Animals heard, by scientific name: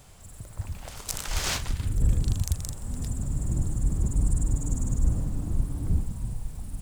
Psophus stridulus